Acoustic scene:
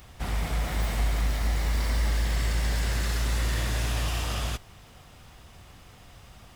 street